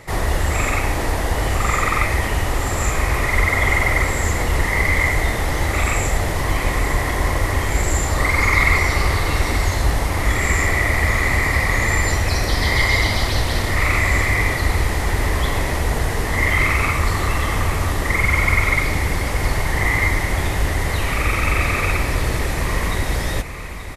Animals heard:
Cedar Waxwing, Northern Waterthrush